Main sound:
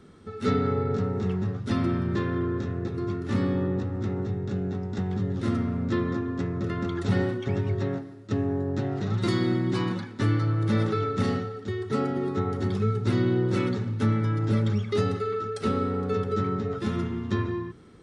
guitar